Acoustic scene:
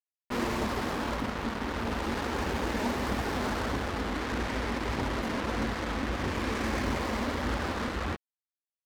street